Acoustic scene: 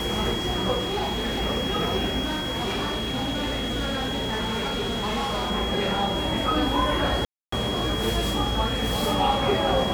crowded indoor